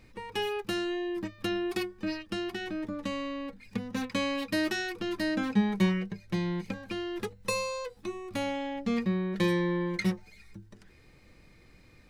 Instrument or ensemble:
acoustic guitar